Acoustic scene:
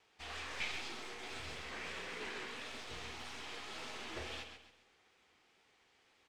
restroom